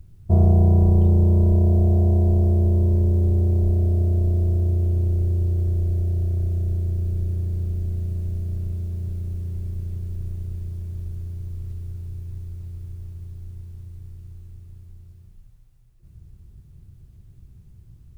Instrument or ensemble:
grand piano